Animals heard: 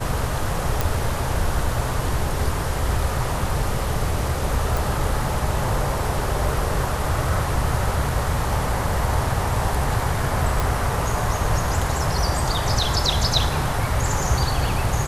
Ovenbird